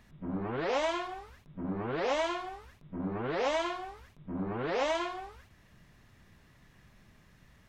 Funky Alarm
Created using Audacity